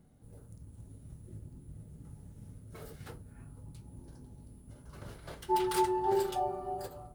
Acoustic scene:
elevator